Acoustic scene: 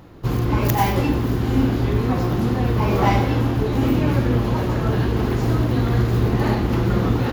subway station